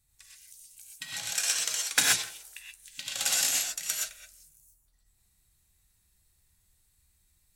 A manual water pump. Recorded West Lafayette Indiana.
water, pumping-water